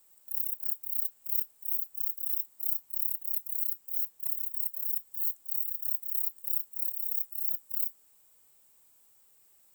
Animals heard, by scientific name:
Platycleis sabulosa